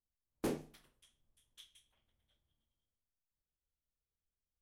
Champagne Bottle
Here is the sweet sound of popping a bottle of champagne
ceremonial, crowd, people, festival, champagne, new-year, celebration, fireworks, party